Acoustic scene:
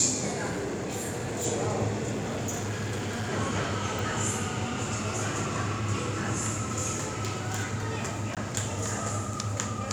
subway station